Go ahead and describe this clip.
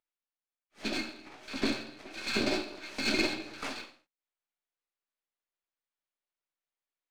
WC paper
This sound shows the noise that a roll of paper situated inside a metal case does when someone is taking and cutting it.
It was recorded in the toilets of Tallers building in Campus Poblenou, UPF.
campus-upf, Paper, WC, UPF-CS14, Toilet, Tallers